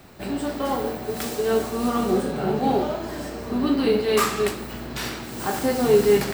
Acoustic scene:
cafe